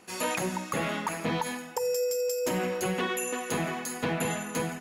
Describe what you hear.
It must be svpring
A loop from a song I've been working on
orchestral, lush, ostinato, bright, springlike, motif, loop